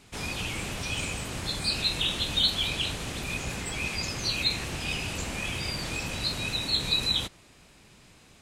House finch, Crow, Mockingbird, Doves
wildlife, bird